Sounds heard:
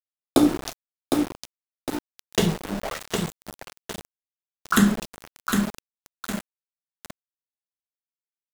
splash and splatter, liquid